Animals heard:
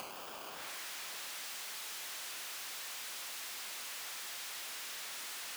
Black-throated Blue Warbler, Ovenbird, Red-eyed Vireo